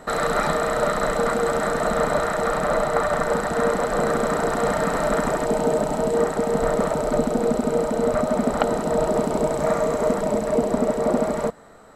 Cam-internal
electronic, noise, strange, weird